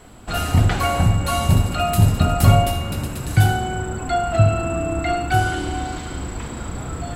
Snares, Cymbals, and Xylophones Ambience
Snares, cymbals, and xylophones practicing.